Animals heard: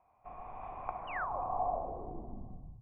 Red-eyed Vireo